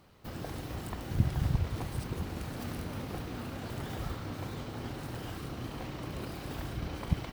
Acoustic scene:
residential area